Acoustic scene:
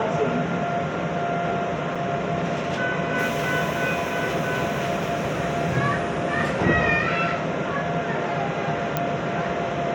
subway